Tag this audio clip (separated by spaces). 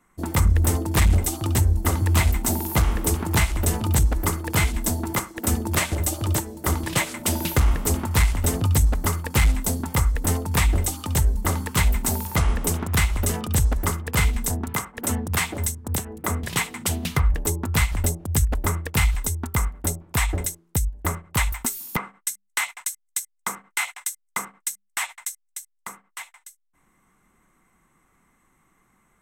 drum bass synth techno electronic tekno beat hard bassloop dance trance electro loop